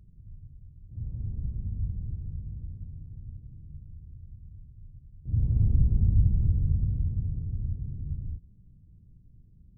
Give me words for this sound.
distant explosions coming in and fade out
agression, ambient, army, artillery, attack, bang, bomb, boom, cannon, canon, coming, conflict, defense, distant, drone, explode, explosion, explosive, gun, hit, horror, impact, military, projectile, scifi, shot, war, weird